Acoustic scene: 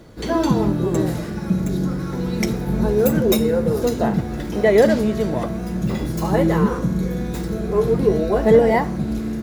restaurant